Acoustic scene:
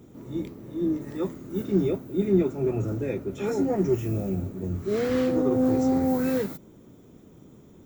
car